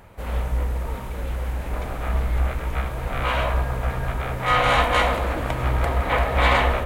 Recording taken at Crystal Mountain ski resort in WA, USA riding up a chair lift using Soundman binaural microphones and an iPhone.
chair-lift, skiing, field-recording, binaural, snowboarding